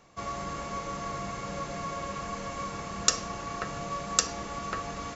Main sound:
valve